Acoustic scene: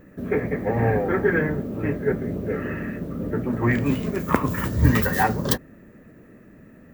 car